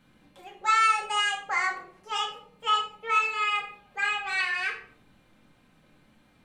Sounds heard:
speech, human voice